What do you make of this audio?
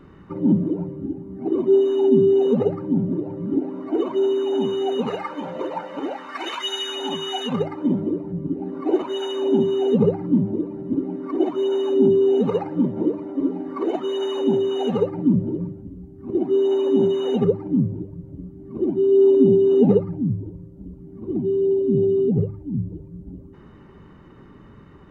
Synthetic Moan
Synthetic creature soundscape which sound as howling or moaning, a bit melancholic.
Created with Clavia Nord Modular
[note to self] Old Morpheus again (Clavia - VoiceHrip03)
creatures, melancholic, alien, synthetic, creature, electronic, howling, moaning